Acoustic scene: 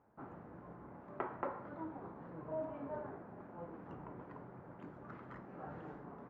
restaurant